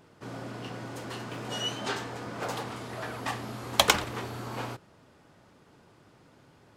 back door open and close
This is a recording of the back door at the Folsom St. Coffee Co. in Boulder, Colorado. The door opens and then closes, repeatedly.
coffee, door, shop